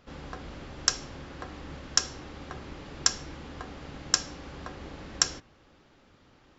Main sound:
valve